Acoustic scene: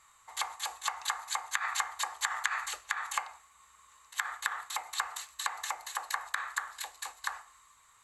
kitchen